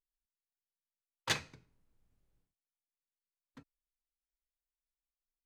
Mechanism Stuck
A mechanism is stuck in a film or game. You just have to crank it harder!
Recorded with Zoom H2. Edited with Audacity.